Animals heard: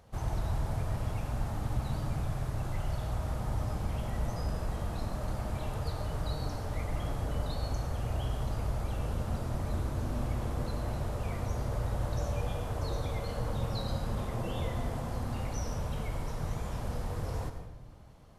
Gray Catbird